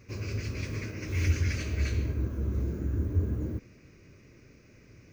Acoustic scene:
park